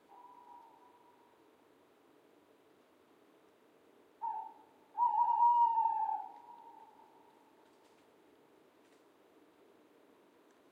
A Tawny Owl is shouting several times and a church bell of a church, in 200 meter distance, is ringing two times. The reverb is natural, it is no added soundeffect!
The spatial impression is best if headphones are used.
CH1 = FL
CH2 = FR
CH3 = RL
CH4 = RR
The Download-file is a PolyWAV.
If you need to split the file (e.g.to make a stereo file), you can use the easy to use
"Wave Agent Beta"(free)
from Sound Devices for example.
IRT-cross, night, OWL, nature, Fieldrecording, 360-degree, 4-Channel